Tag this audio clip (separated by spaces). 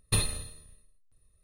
short stab